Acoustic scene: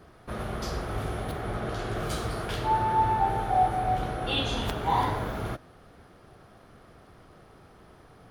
elevator